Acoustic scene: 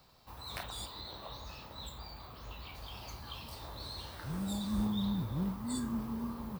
park